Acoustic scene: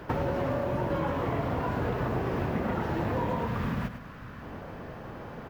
crowded indoor